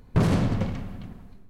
Short Explosion
This is the sound of a loud firework slightly amplified.